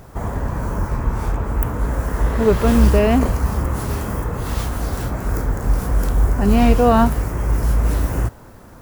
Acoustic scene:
residential area